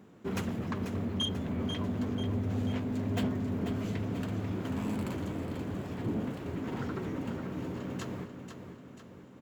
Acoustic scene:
bus